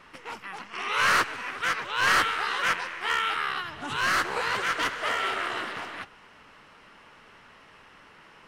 evil witch laughin compilation
group laughing loudly maniacally reverb fades in
laughs, mixed